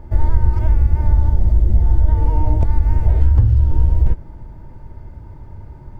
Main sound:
mosquito